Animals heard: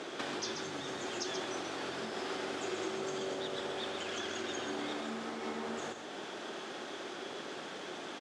Yellow Warbler